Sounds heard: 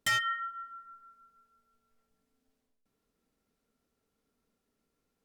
dishes and pots and pans, domestic sounds and home sounds